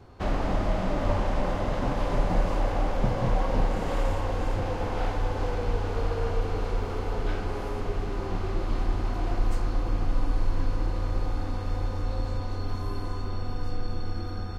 This pack contains recordings that were taken as part of a large project. Part of this involved creating surround sound tracks for diffusion in large autidoria. There was originally no budget to purchase full 5.1 recording gear and, as a result, I improvised with a pair of Sony PCM D50 portable recorders. The recordings come as two stereo files, labelled "Front" and "Rear". They are (in theory) synchronised to one another. This recording was taken in the Paris Metro (Underground).